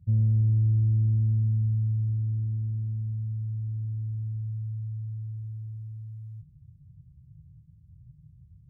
Clean A str pick
Single note picked A (5th) string. If there are any errors or faults that you can find, please tell me so I can fix it.
guitar, single-notes